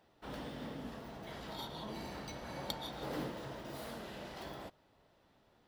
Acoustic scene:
restaurant